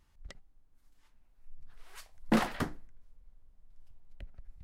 Books are falling down.